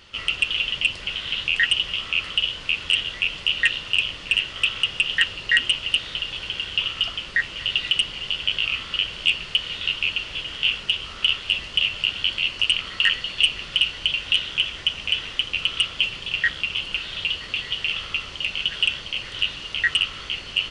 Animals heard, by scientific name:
Boana bischoffi, Elachistocleis bicolor, Scinax perereca, Sphaenorhynchus surdus